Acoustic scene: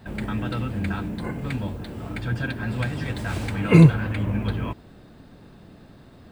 car